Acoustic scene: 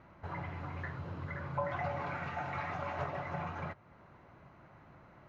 restroom